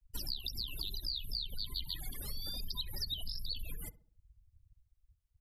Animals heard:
Eurasian Skylark